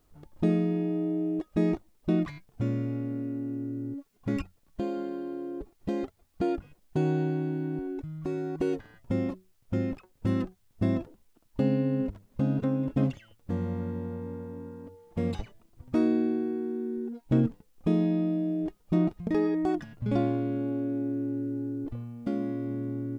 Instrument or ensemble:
acoustic guitar